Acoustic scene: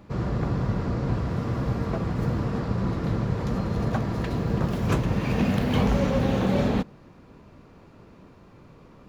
subway